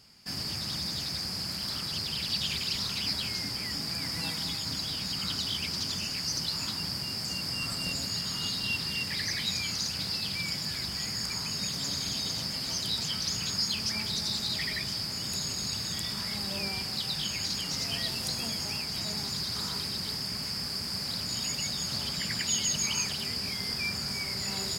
20210625.summer.twilight
Peaceful nature ambiance in a forested, rural area in N Spain, with many birds calling, crickets chirping, and some occasional bee buzzing. Recorded near Perapertú (Palencia Province, N Spain) using a matched Stereo Pair (Clippy XLR, by FEL Communications Ltd) into Sound Devices Mixpre-3.